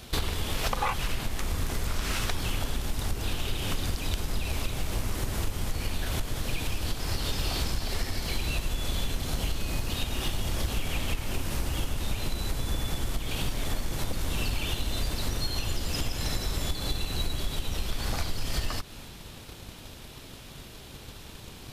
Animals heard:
Black-capped Chickadee, Ovenbird, Red-eyed Vireo, Winter Wren